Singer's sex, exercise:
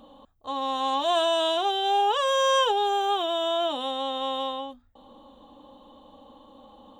female, arpeggios